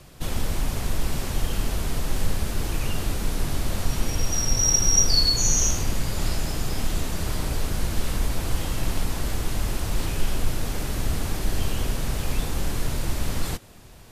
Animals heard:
Black-throated Green Warbler, Northern Parula, Red-eyed Vireo